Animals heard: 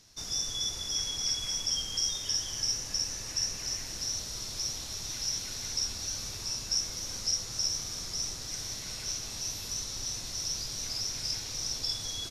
Amazonian Grosbeak, Buff-breasted Wren, Solitary Black Cacique